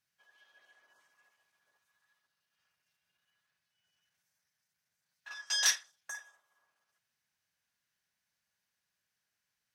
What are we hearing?
The sound of an (empty) missile head being hit against another during manufacturing. Cleaned up with iZotope RX7 Standard and Neutron 2.
Could be used for factory sound or something in a forge? Have fun with it!
ammunition, factory, industrial, metal, military, missile, steel, warfare, weapon